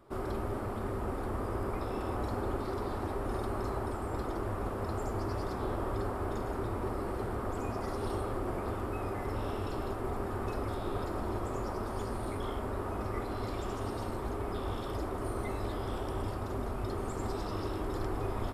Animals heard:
Black-capped Chickadee, unidentified bird